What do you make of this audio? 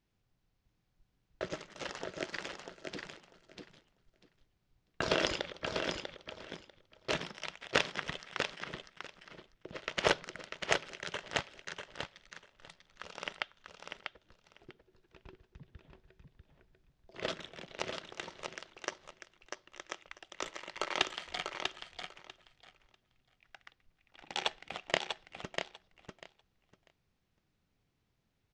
Glass shards 1(crack)
Cracking glass shards.
cracking, glass, shards